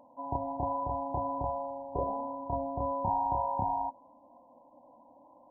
110 bpm
This lil' tune was made in FL Studio 12.4 with a rammerdrum sample, gross beat plugin and some compression plugins...
warm, melodic, ambient, loop, chillwave, atmospheric, chillout